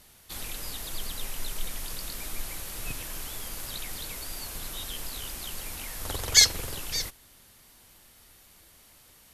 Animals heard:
Eurasian Skylark, Hawaii Amakihi